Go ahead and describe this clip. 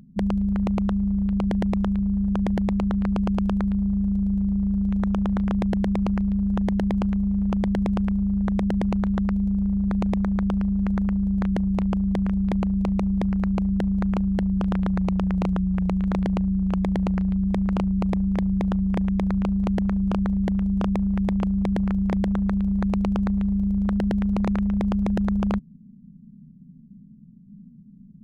system 100 drones 8
A series of drone sounds created using a Roland System 100 modular synth. Lots of deep roaring bass.
ambience, analog-synthesis, background, bass, bass-drone, deep, drone, low, modular-synth, oscillator, Roland-System-100, synthesizer, vintage-synth